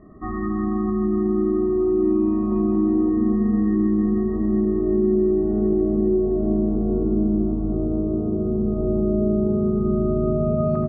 Rhodes, reverb, echo. I tell you all my secrets through sounds.